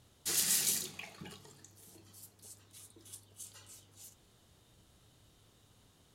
Shave with foam and blades
Recording: Tascam DR-1